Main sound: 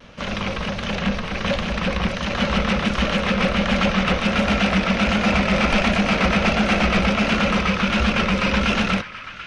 sewing machine